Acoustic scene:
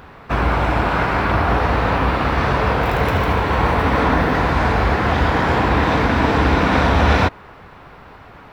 street